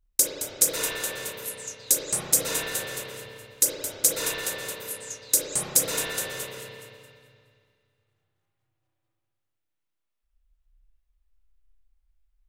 tap ass140
hat loop with fx